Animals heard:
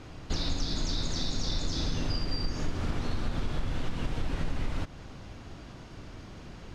Black-throated Green Warbler, Eastern Wood pewee, Ovenbird